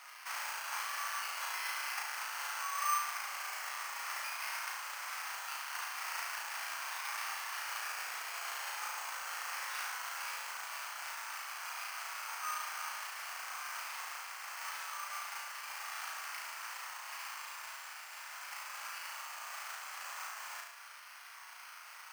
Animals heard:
American Goldfinch, Canada Goose, Gray Catbird, Pileated Woodpecker, Swamp Sparrow